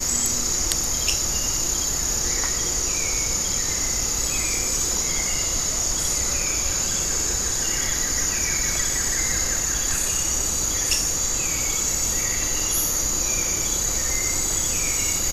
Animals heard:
Buff-throated Woodcreeper, Hauxwell's Thrush, unidentified bird